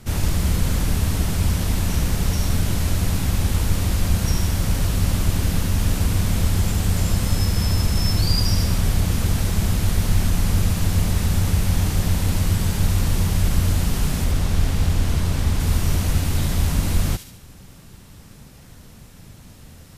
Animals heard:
Black-throated Green Warbler, Blackburnian Warbler, Red Squirrel